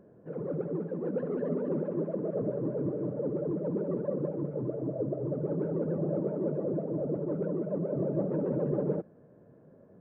A continuous bubble sound effect.
bubbles, bubbling, effect, sound, soundscape